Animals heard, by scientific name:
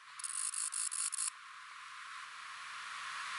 Bicolorana bicolor